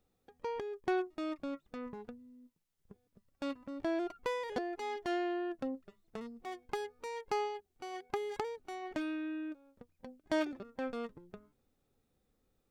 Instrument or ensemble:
acoustic guitar